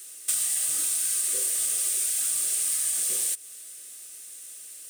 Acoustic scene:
restroom